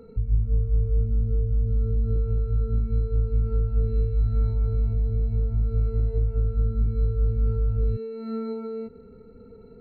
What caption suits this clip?
Wobbly Space SFX
ambient, atmosphere, sci-fi, sfx, ship, sound-effect, space, space-ship, wobble